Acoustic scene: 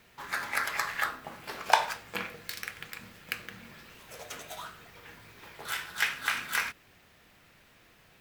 restroom